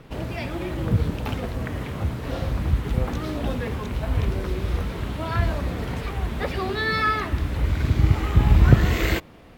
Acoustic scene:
residential area